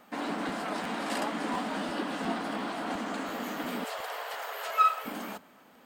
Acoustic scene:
bus